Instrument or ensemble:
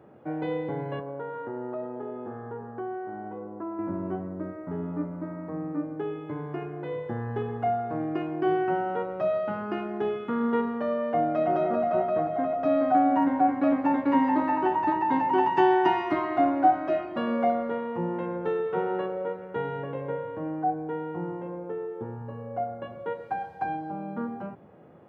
solo piano